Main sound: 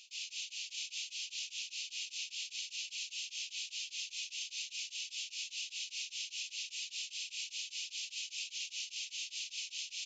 fan